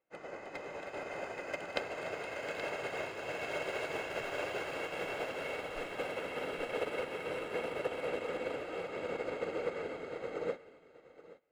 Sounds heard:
water tap and faucet, domestic sounds and home sounds